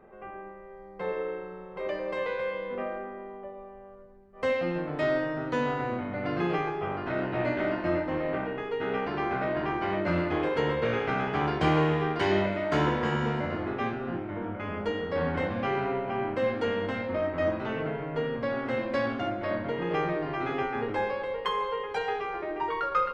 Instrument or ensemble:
solo piano